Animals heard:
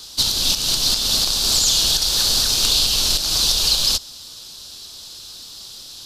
American Robin, Ovenbird, Red-eyed Vireo